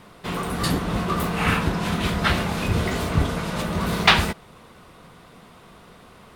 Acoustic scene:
restroom